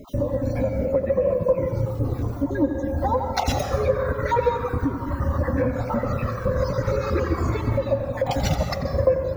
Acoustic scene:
car